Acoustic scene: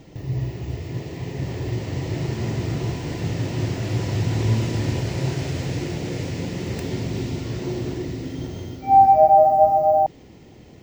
elevator